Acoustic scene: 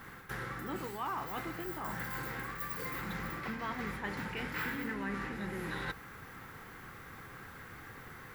crowded indoor